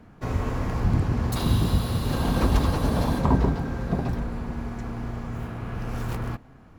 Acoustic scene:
subway station